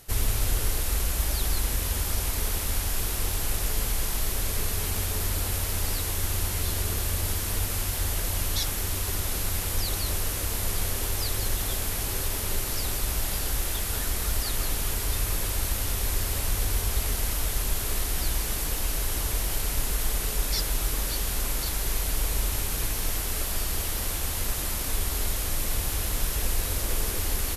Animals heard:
Hawaii Amakihi, House Finch